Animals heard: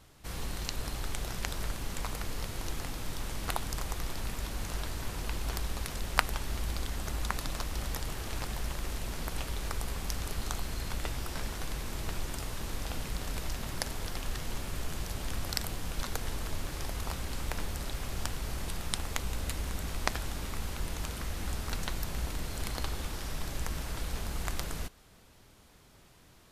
Black-throated Green Warbler